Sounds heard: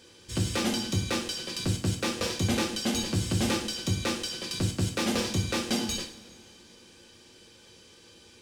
drum kit, percussion, musical instrument, music